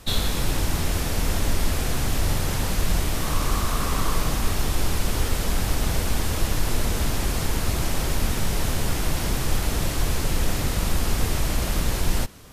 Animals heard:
Hairy Woodpecker